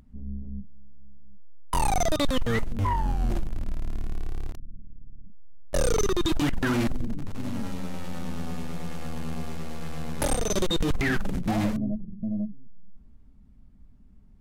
sci-fi impacts 1
A bunch of synth sounds with a si-fi spaceship/super weapon feel
cannon, cinematic, design, effect, gun, impact, laser, oneshot, powerful, sci-fi, sfx, sound, super, synth, transformers, weapon